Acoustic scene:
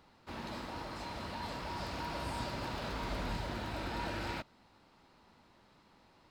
street